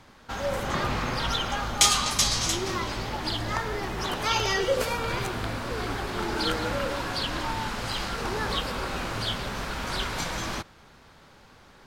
ruins nearby Palestinian children kids playing in rubble with distant construction echo2 Gaza 2016
ruins, children, Palestinian, kids, playing